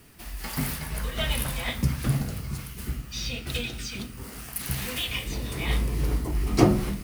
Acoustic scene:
elevator